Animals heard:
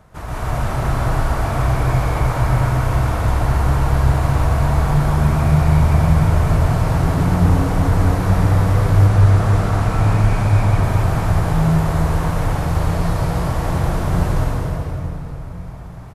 Tufted Titmouse